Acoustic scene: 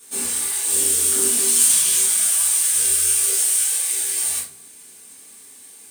restroom